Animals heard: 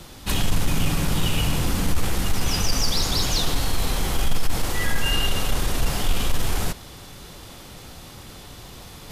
Chestnut-sided Warbler, Eastern Wood pewee, Red-eyed Vireo, Wood Thrush